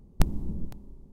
The sample is a short electronic click followed by some weird reverb noise.
click, electronic